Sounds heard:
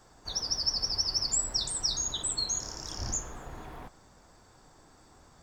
bird vocalization and bird call and bird song, bird, wild animals, animal